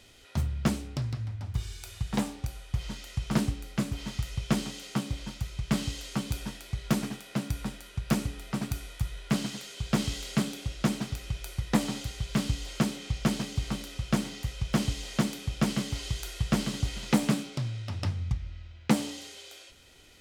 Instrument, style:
drum kit, rock